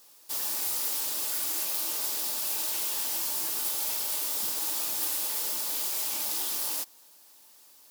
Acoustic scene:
restroom